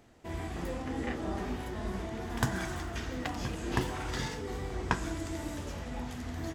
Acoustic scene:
restaurant